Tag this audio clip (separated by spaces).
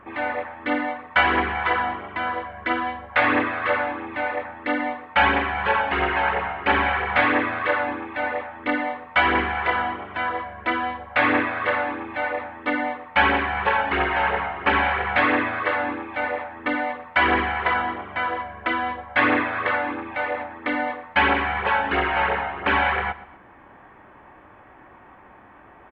background detuned game instrument loop menu old piano